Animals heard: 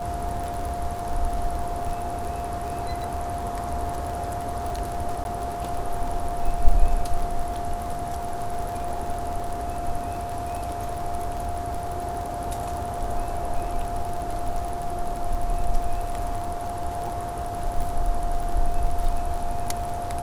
Tufted Titmouse